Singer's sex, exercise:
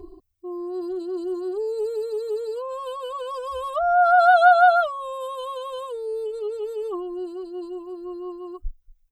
female, arpeggios